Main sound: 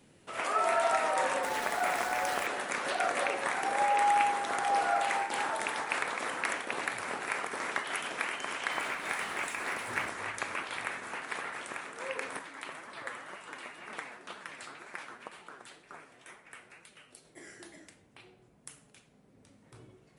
clapping